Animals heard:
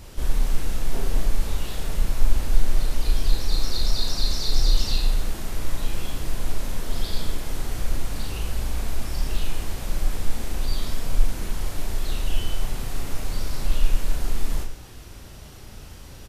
Ovenbird, Red-eyed Vireo